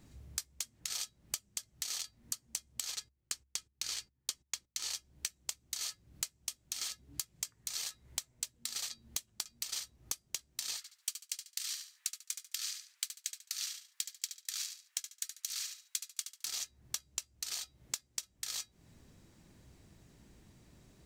YVONNE cheesegrater
The sound of a cheesegrater for music.
cheesegrater, kitchen, percussion